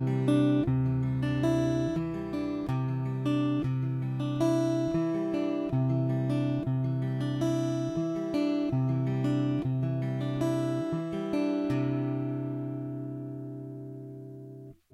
Acoustic C Major picking 80bpm
Taylor acoustic guitar direct to desk.
finger, picking, 80bpm, acoustic, major, c